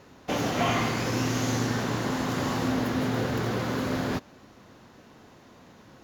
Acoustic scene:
subway station